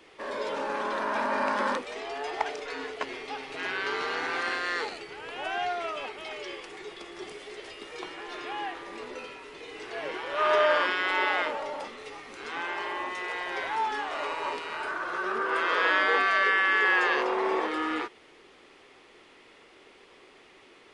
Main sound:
cow moo